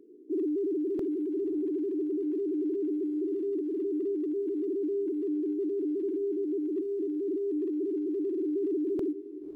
This sound is like a serial transmission of a message. I won't say what it is, but the message is easy to decode, because if people knew what it says they would want to share it with their friends anyway. Not that I expect everyone who hears it to try to decode it. I can make other variations of this, just send me a message.
decode, feeling, message, serial, serialtrans, sound, thought, transmission, universal